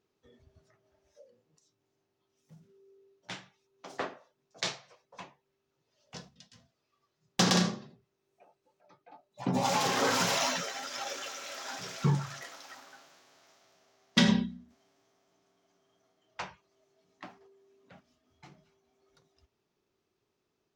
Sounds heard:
footsteps, toilet flushing